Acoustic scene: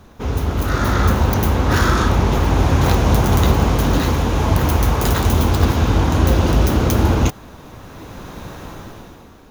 residential area